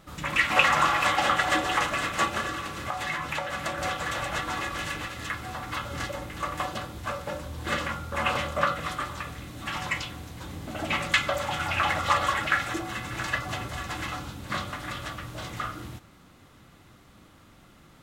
Radiator - Fills up with water
Hollow metallic liquidy sound of radiator filling up. Miscellaneous clicks and pops.
water, liquid, fills